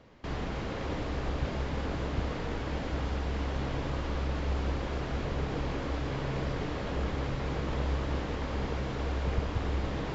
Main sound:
fan